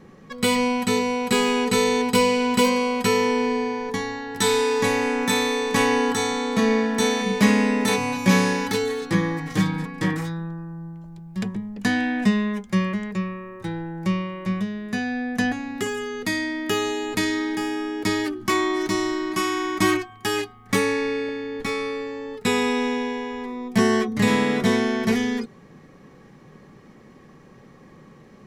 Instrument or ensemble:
acoustic guitar